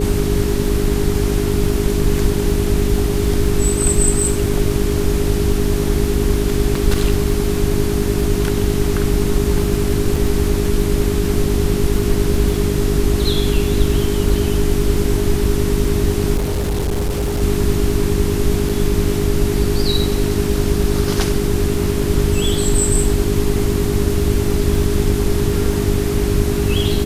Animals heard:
Blue-headed Vireo, Golden-crowned Kinglet